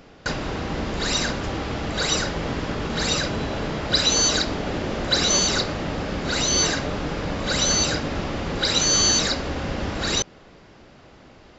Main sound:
slide rail